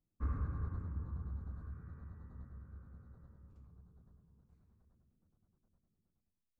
Dramatic Hit
Dramatic Bass Hit by snakebarney
bass, metal, abstract, effect, hit, cinematic, epic, bang, horror, dramatic